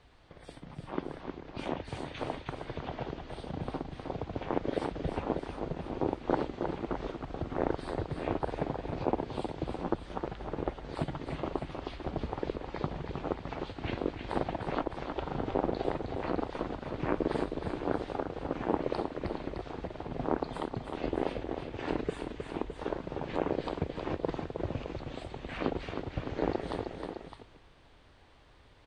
Walking in snow x
Walking in snow. Germany / Kiel / Winter 2022
field-recording, foot, footsteps, snow, walk, walking, winter